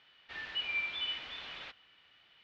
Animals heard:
Hermit Thrush